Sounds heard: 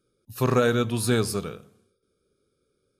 human voice